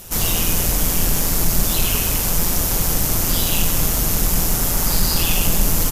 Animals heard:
Red-eyed Vireo